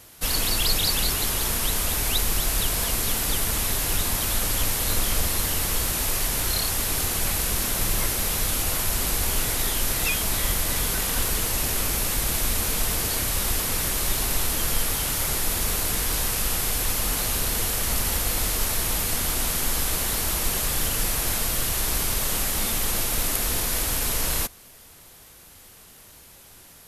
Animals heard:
Eurasian Skylark, Hawaii Amakihi